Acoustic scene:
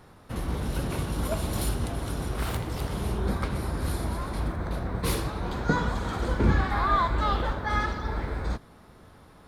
residential area